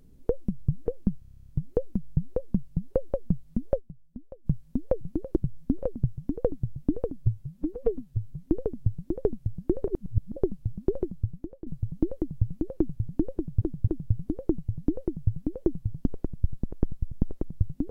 technosaurus rhythm shift 2
While I was playing around with some "extreme settings" on my Technosaurus Micron, this rhythmic structure came out. The bleeps are from the resonance of the 12 pole filter, driven by the LFO. Here, the LFO is driving also the oscillator pitch, resulting in a rhythm shift.
Recorded directly into Audacity through my Macbook internal soundcard.